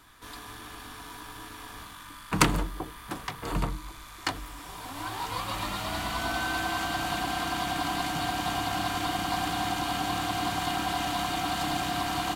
The sound of a working Aiwa CX-930 VHS VCR Video Cassette Recorder.
Recorded with Zoom H6.
loading, forward, electric, TV, fast, pause, DV, heads, VHS, recorder, click, rewind, television, machine, stop, tape, mechanical, sony, noise, VCR, 90s, cassette, player, minidv, digital, eject, button